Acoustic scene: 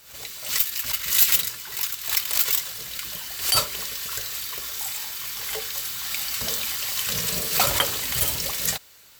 kitchen